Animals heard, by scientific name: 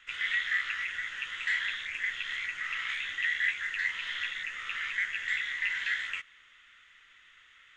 Boana bischoffi, Scinax perereca, Sphaenorhynchus surdus